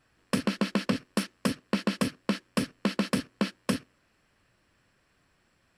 a close mic'd speaker of a child's toy keyboard playing a marching drum pattern at 107 bpm